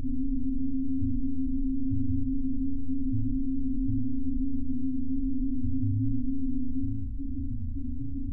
alien modulated voices and musical modulated voices in technical atmosphere
alien modulated voices and/or voice-music alien language in technical sounds environment
electronic algorithmic sonic objects
exomusicology, alien-voices, alien, exomusic